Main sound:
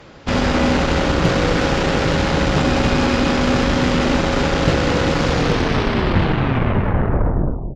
slide rail